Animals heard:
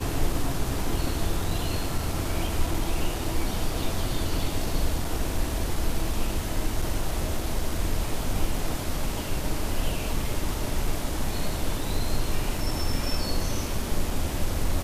American Robin, Black-throated Green Warbler, Eastern Wood pewee, Ovenbird, Red-breasted Nuthatch